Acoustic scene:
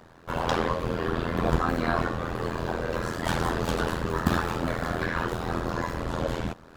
cafe